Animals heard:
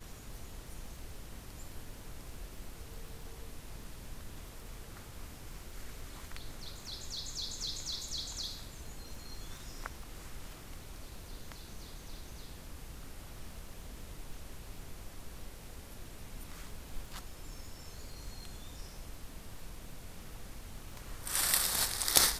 Black-and-white Warbler, Black-throated Green Warbler, Ovenbird